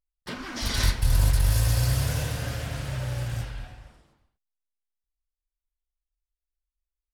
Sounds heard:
engine, car, motor vehicle (road), vehicle